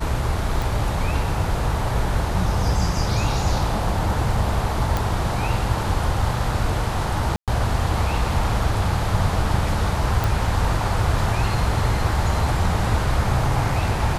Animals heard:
Blue Jay, Chestnut-sided Warbler, Great Crested Flycatcher